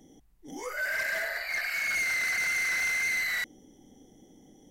Homme sac poubelle